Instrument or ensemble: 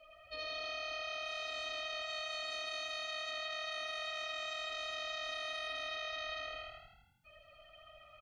violin